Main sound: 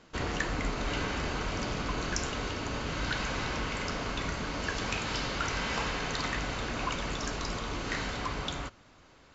pump